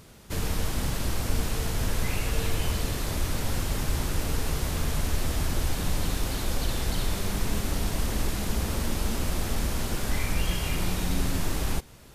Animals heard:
Ovenbird, Swainson's Thrush